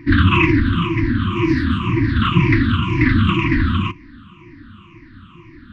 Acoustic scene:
bus